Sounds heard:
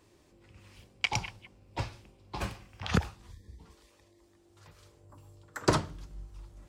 door open close, footsteps